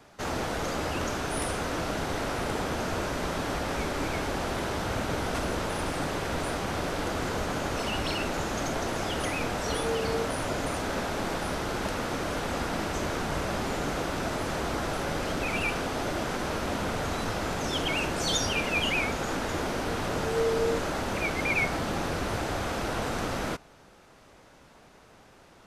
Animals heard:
Buff-throated Saltator, White-tipped Dove